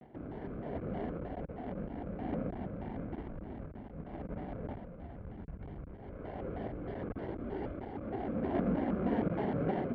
These are the sounds of commercial and private jet aircraft landing at Love Field in Dallas, Texas on Sunday, October 16th, 2011.
jets, Jets-landing, landing, Love-Field